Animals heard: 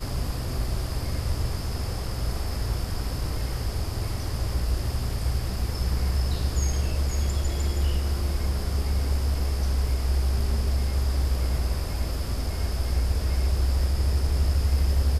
Song Sparrow